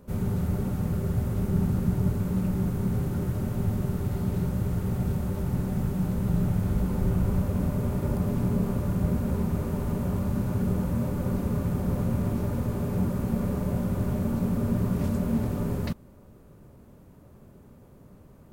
recording of my air vent